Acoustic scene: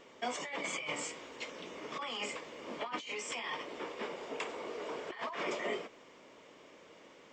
subway